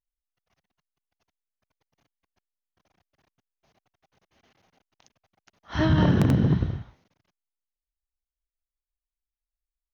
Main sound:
sigh